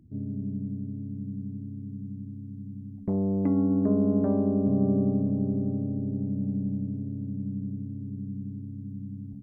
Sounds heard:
piano, keyboard (musical), musical instrument, music